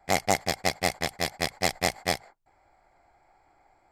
Squeaky pig dog toy snorting squeal oink grunt 006
Several grunts from a rubber dog toy
dog, plastic, rubber, squark, squeak, toy